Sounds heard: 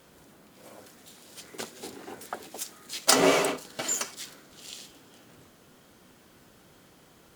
car, motor vehicle (road), vehicle